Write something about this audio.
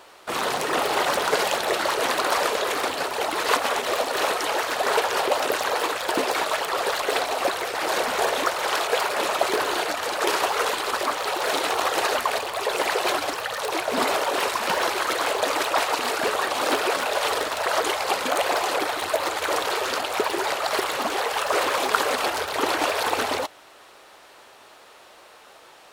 Water leak in London 2
A pipe busted in South East London letting plenty of water come off. This is the raw recording with no post processing done whatsoever. You will also hear the cars that drove nearby while I was recording.